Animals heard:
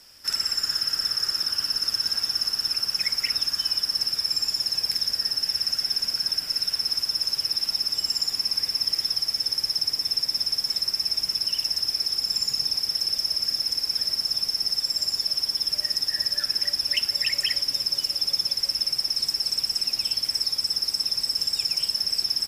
Common Bulbul